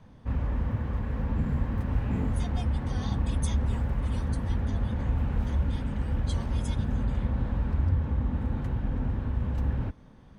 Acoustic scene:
car